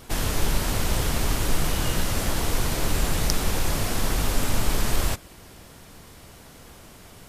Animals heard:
Golden-crowned Kinglet